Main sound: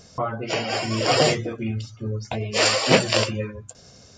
sniff